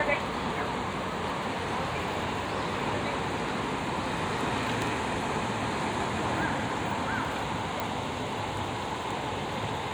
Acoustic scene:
street